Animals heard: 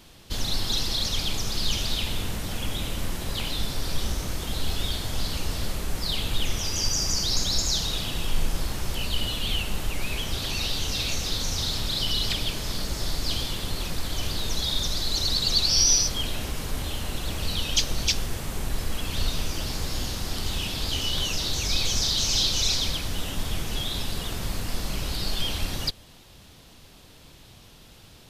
Black-throated Blue Warbler, Chestnut-sided Warbler, Mourning Warbler, Ovenbird, Red-eyed Vireo, Scarlet Tanager, Unknown